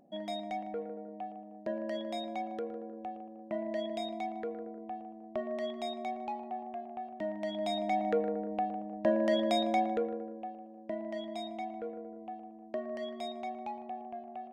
henri le duc
Peaceful and a bit stressful 4bar loop inspired by Lena Raine productions for Celeste. Only synths, no samples.
130bpm, electronic, loop, 4bar, synth, music